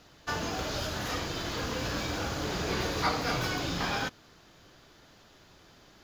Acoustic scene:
crowded indoor